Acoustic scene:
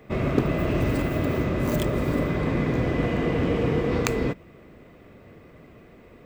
subway